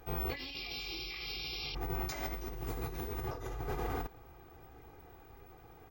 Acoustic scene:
elevator